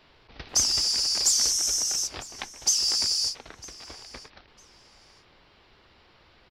hanging bats (two) with wings
science-fiction fantasy film designed